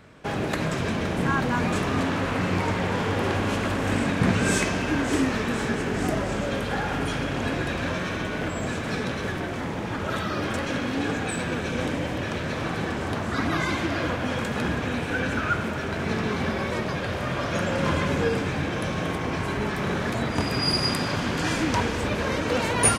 bcnt market square
Recording made on saturday evening in the middle of the Market Square. Marantz PDM-660 recorder, Audio Technica BP4029(AT835ST) mic